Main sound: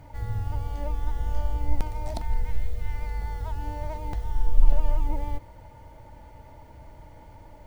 mosquito